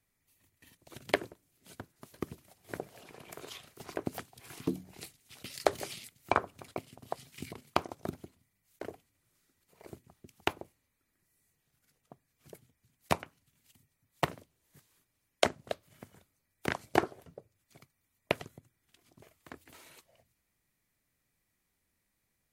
Large rocks
Lifting some breadbox sized rocks and dropping them on softball sized rocks. Also rubbing rocks of various sizes together.